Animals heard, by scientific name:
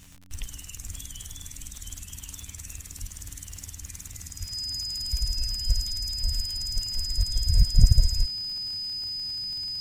Omocestus viridulus